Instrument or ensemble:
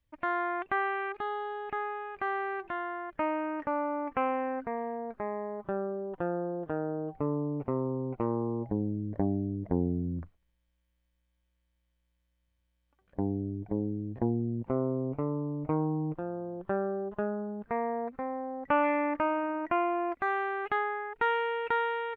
electric guitar